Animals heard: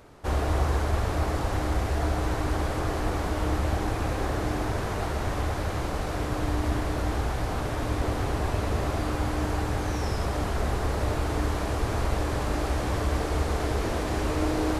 Red-winged Blackbird